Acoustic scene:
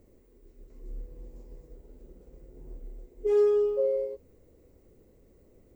elevator